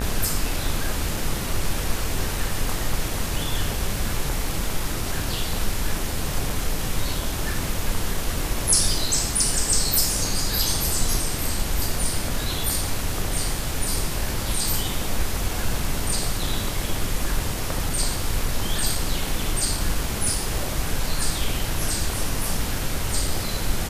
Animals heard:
Eastern Chipmunk